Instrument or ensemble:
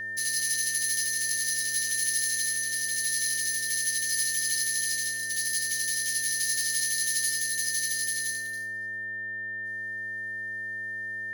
tambourine